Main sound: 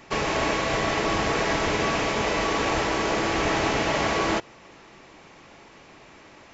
fan